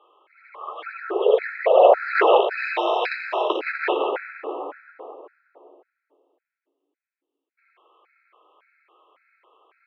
HITS & DRONES 20
Fx, broadcasting